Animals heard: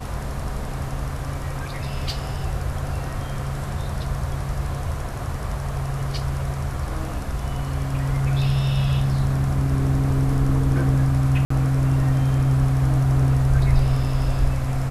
Red-winged Blackbird